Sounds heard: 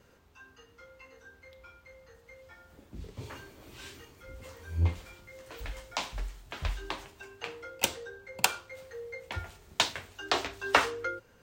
footsteps, light switch, phone ringing